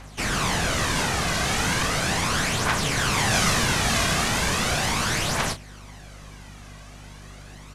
Wellen am Meer
Just some wave records
coast, sea, shore, wave